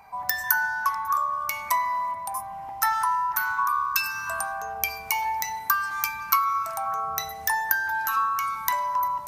A manual music box, playing Edith Piaf's "La Vie en Rose".